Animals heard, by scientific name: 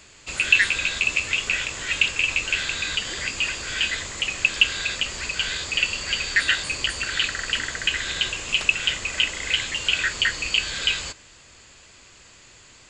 Boana bischoffi, Boana leptolineata, Elachistocleis bicolor, Scinax perereca, Sphaenorhynchus surdus